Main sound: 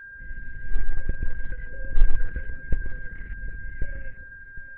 mosquito